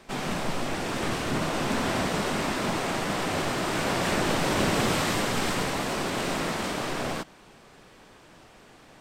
rough inconsistent waves
inconsistent beachbreak in Madeira
Recorded with Rode VideoMicro and Rodeapp in iPhone
atlantic, inconsistent, nature, sea, seashore, splash, tide